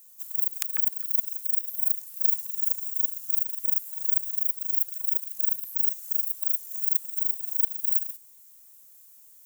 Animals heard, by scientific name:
Platycleis albopunctata